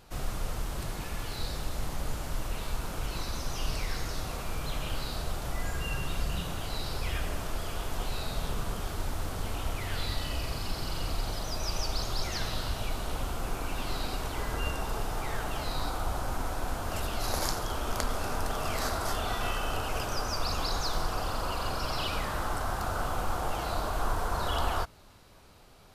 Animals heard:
Chestnut-sided Warbler, Pine Warbler, Red-eyed Vireo, Wood Thrush